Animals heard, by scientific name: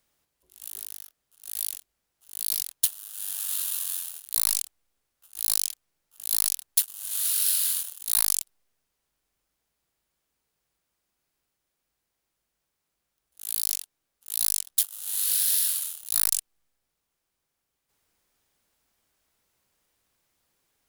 Arcyptera fusca